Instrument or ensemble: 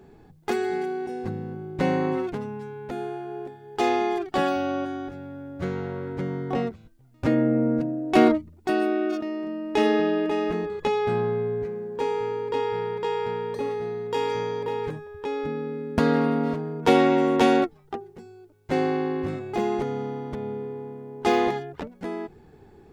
acoustic guitar